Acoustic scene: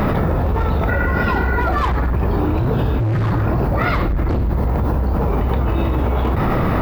residential area